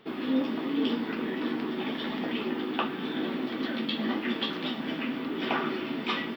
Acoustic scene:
park